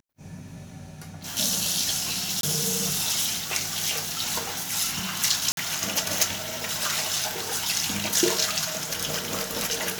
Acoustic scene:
restroom